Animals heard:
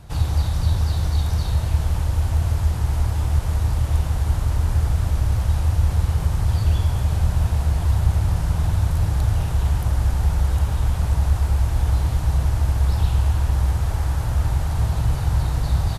Ovenbird, Red-eyed Vireo